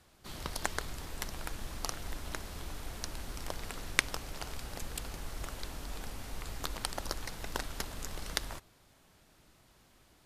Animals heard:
Ovenbird